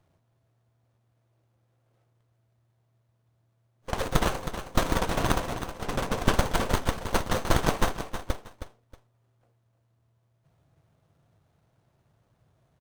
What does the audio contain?
quick locked metal door handle sound. As in - someone trying to open a locked door handle (interior home like a bedroom).